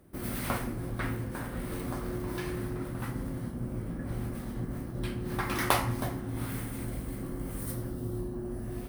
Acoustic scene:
elevator